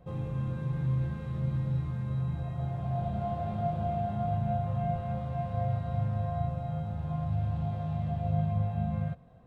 Ambient Wave 38
Looping, Ambiance, Drone, commercial, Ambient, Atmosphere, Piano, Cinematic, Sound-Design, Loop, Drums